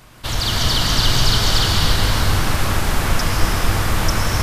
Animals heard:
Ovenbird, Unknown Mammal